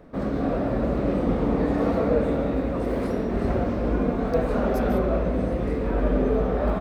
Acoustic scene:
crowded indoor